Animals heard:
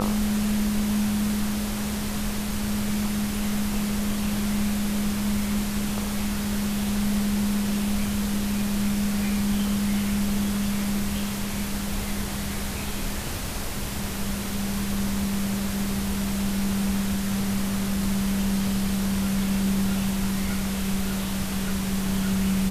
Steller's Jay